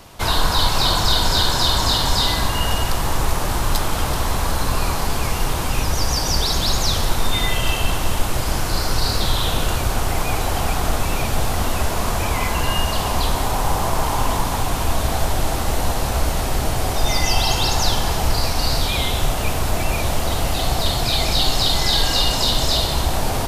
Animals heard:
Chestnut-sided Warbler, Mourning Warbler, Ovenbird, Rose-breasted Grosbeak, Wood Thrush